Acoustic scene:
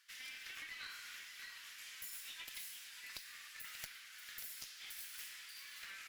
restaurant